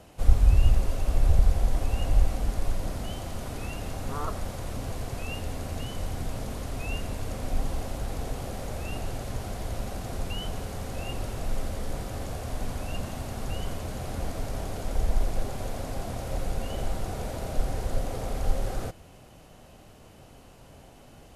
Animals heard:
Canada Goose